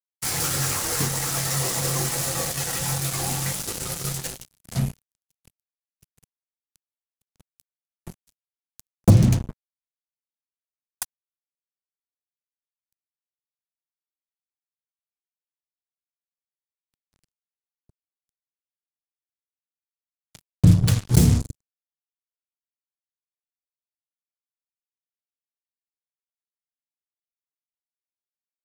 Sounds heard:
door open close, footsteps, light switch, toilet flushing